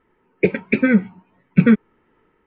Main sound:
throat clearing